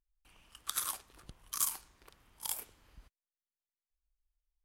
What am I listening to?
chip bite 1
biting a chip
crunching, chew